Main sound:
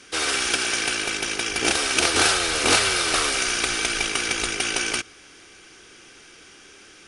chainsaw